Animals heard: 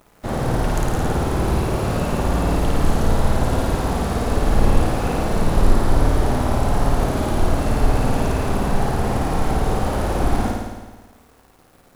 Tufted Titmouse